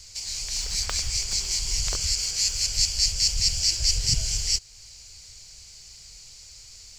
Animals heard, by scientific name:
Cicada orni